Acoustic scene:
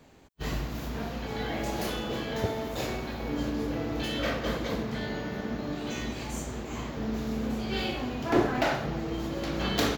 cafe